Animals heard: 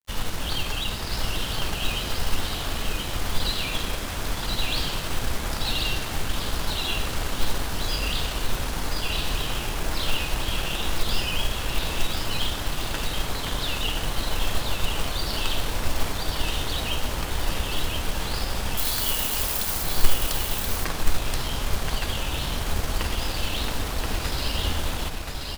Red-eyed Vireo